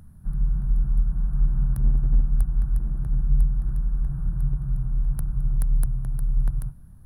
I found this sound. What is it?
Bass shape made with a 3 OSC.
Fx filters: Echo, reverb.
"Crisp" effects are my current ASIO bugs with gives a special effect.